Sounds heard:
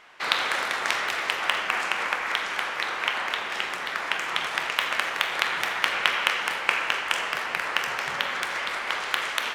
applause, clapping, human group actions, hands